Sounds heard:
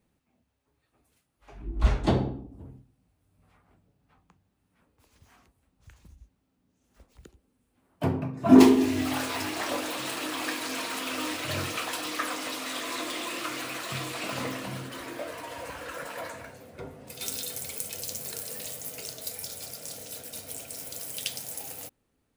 door open close, running water, toilet flushing